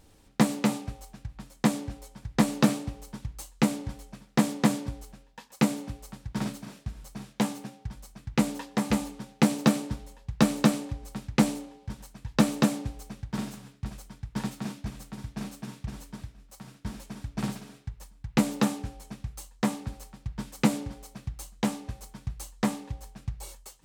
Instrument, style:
drum kit, latin